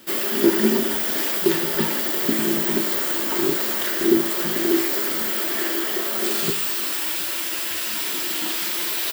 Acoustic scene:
restroom